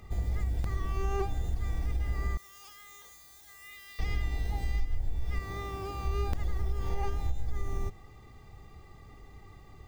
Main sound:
mosquito